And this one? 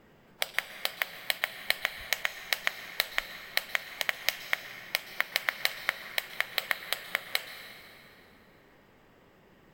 Pressing the Button of a Mosquito Killer Racquet
Sound of pressing the push button switch of a mosquito racquet. Recorded using Xiaomi 11 Lite NE. Removed noise in Audacity.
Recorded by Joseph
button, click, item, mosquito-bat, press, push, racquet, short, switch, tech